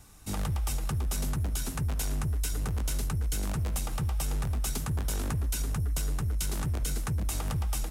Dark Zion 2
A dark, dance, loop with sidechaining effects and four on the floor.